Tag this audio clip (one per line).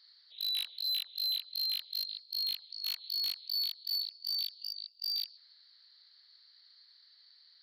abstract
freaky
glitch
hallucination
noise
scary
spooky
wave
weird